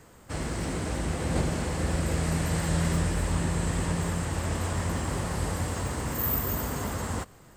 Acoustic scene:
street